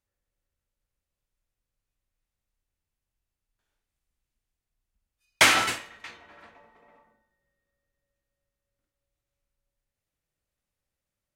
metal piece drop fall on floor
fall, piece, drop, floor, metal